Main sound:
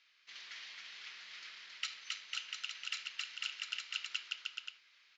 valve